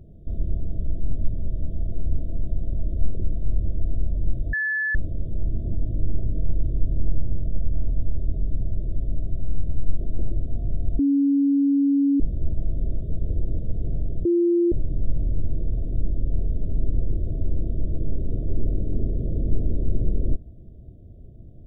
For best experience, make sure you:
* Don't look at the sound waves (the sound display) at all!
* Is in a pitch-black, closed room.
* For ultra feeling, turn up the volume to 100% and set the bass to maximum if you have good speakers! Otherwise put on headphones with volume 100% (which should be high but normal gaming volume).
* Immerse yourself.
Space Atmosphere 04 Remastered
This sound can for example be used in action role-playing open world games, for example if the player is wandering in a wasteland at night - you name it!
If you enjoyed the sound, please STAR, COMMENT, SPREAD THE WORD!🗣 It really helps!
More content Otw!